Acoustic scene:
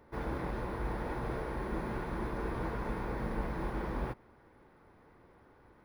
elevator